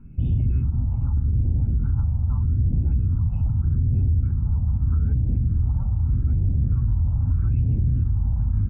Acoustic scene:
car